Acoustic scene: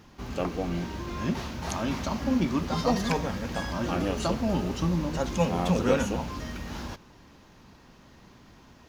restaurant